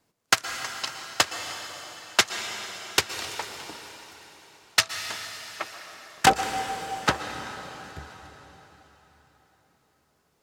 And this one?
Wood panel board debris sharp impact hard
Part of a series of sounds. I'm breaking up a rotten old piece of fencing in my back garden and thought I'd share the resulting sounds with the world!
board, Wood, impact, sharp, debris, hard, panel